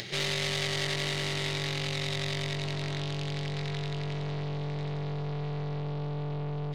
Dist Chr A&D 5th fret
A (5th) string 5th fret, and the D (4th) string 5th fret. Down strum.
chords, distorted, distorted-guitar, distortion, guitar, guitar-chords, rhythm, rhythm-guitar